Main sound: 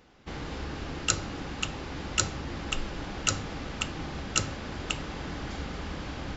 valve